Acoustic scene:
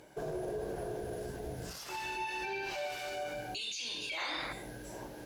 elevator